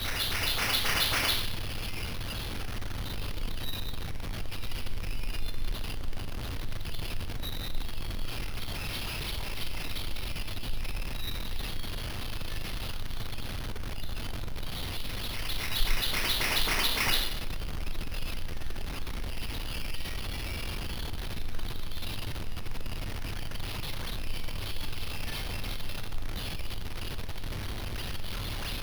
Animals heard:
American Crow, American Robin, Black-capped Chickadee, Chestnut-sided Warbler, Ovenbird, Red-eyed Vireo, Rose-breasted Grosbeak, Veery, Wood Thrush